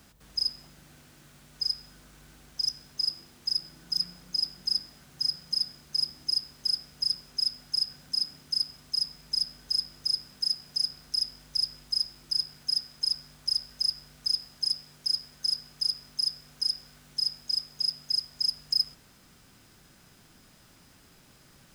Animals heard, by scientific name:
Gryllus bimaculatus